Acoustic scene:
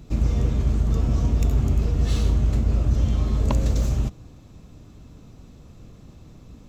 bus